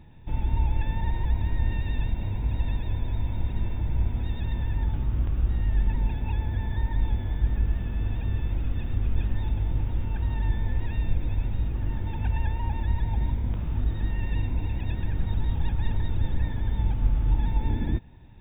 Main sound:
mosquito